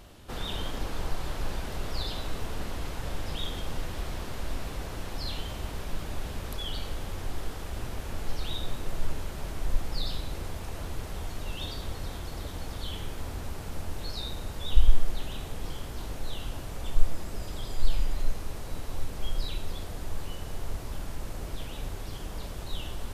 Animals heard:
Black-and-white Warbler, Black-throated Green Warbler, Blue-headed Vireo, Ovenbird